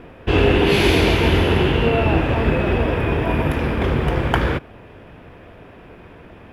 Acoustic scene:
street